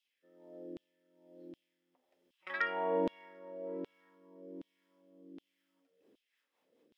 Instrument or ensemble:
electric guitar